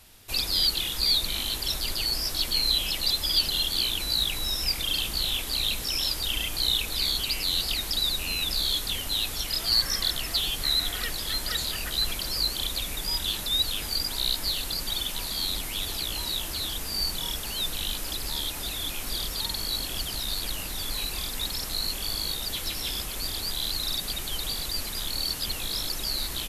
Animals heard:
Erckel's Francolin, Eurasian Skylark